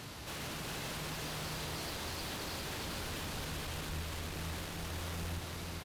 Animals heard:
Ovenbird